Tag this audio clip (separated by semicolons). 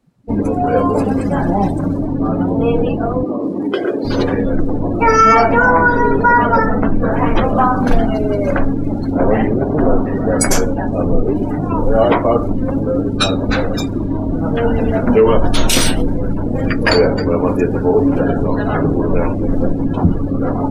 cafe; canteen; chatting; china; dining; dish; dishes; food; interior; people; plates; porcelain; restaurant; serving; tableware; talking